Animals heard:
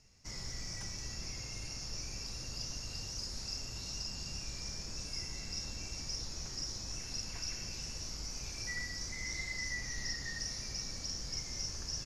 Black-faced Antthrush, Buff-breasted Wren, Hauxwell's Thrush